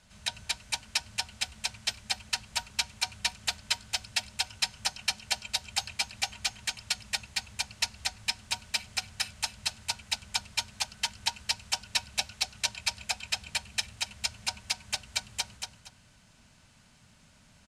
Munakello, veto, tikitys, soitto / Egg timer, wind up, ticking, ringing, a close sound (Junghans)
Mekaaninen munakello, vedetään käyntiin vieteristä, käyntiä, soitto. Lähiääni. (Junghans).
Paikka/Place: Suomi / Finland / Nummela
Aika/Date: 23.05.1992
Field-recording, Mechanical